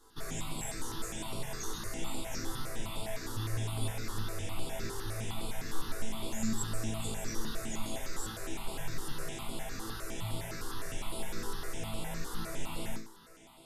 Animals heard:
Chestnut-capped Brushfinch